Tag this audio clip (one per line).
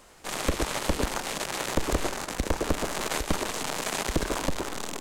explosion
field-recording